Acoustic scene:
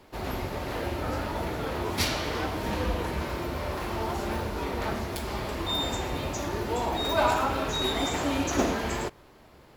subway station